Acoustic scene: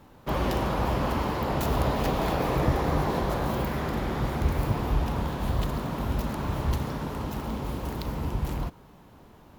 street